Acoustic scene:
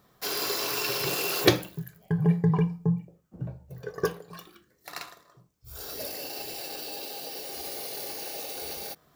restroom